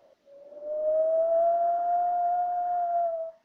The sound of a wolf howling, or crying
cry, animal, wolf